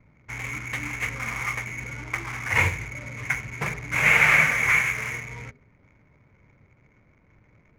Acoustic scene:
cafe